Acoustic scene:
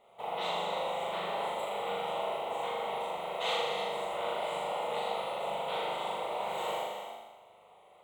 elevator